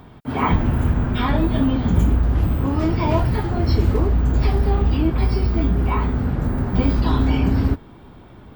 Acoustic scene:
bus